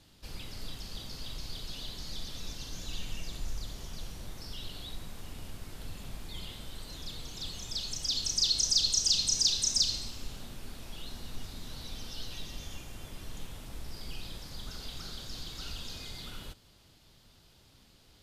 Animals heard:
American Crow, Black-and-white Warbler, Black-throated Blue Warbler, Ovenbird, Red-eyed Vireo, Veery, Wood Thrush